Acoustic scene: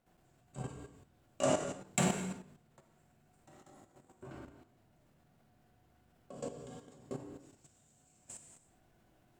kitchen